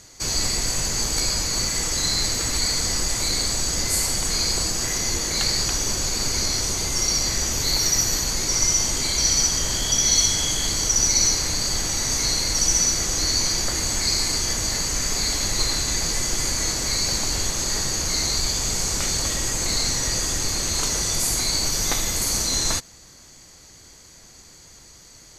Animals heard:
Little Tinamou, unidentified bird